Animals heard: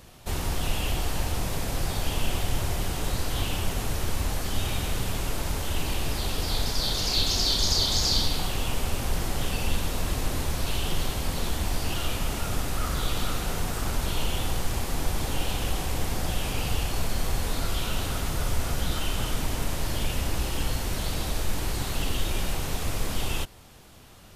American Crow, Ovenbird, Red-eyed Vireo